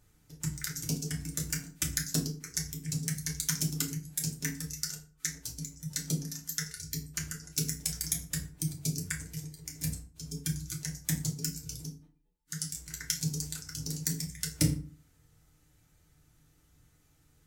Typing on a iMac keyboard. Recorded with a Zoom H5.